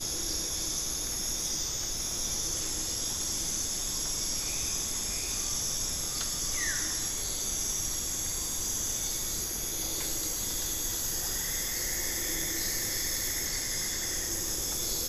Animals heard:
Black-faced Antthrush, Buff-throated Woodcreeper, Cinnamon-throated Woodcreeper, Collared Forest-Falcon